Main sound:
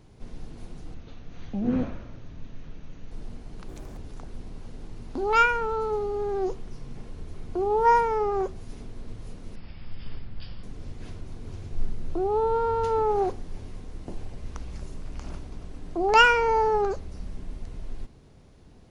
cat meow